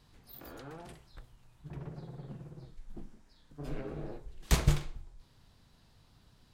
ns doorOutside
A creaky front door - recorded from the outside
outside, door